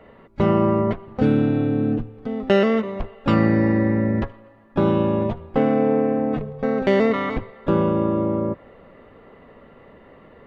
This is electroguitar instrumental composition, record through Cubace, where i played syncopation seventh-chords in clean tone whith using reverb (Electro-Harmonix holy grail plus) guitar pedal. Record in Cubase, through "presonus inspire 1394". Melodic.
Chords, clean, echo, electric-guitar, electroguitar, experimental, Jazz, melodic, melodical, music, reverb, reverberation, sample, seventh-chords, song, syncopation, tune